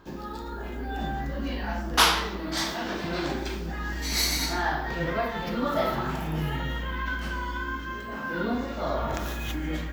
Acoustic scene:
crowded indoor